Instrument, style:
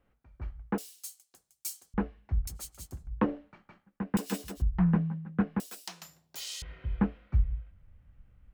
drum kit, rock